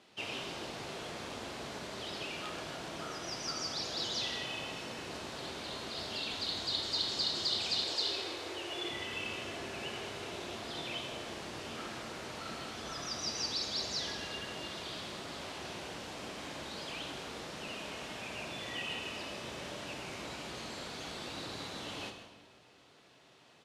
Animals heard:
American Crow, American Robin, Chestnut-sided Warbler, Eastern Wood pewee, Ovenbird, Pine Warbler, Red-eyed Vireo, Wood Thrush